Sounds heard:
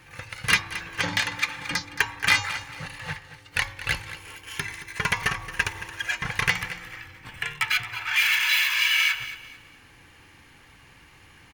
screech